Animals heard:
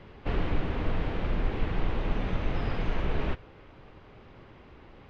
Black-throated Green Warbler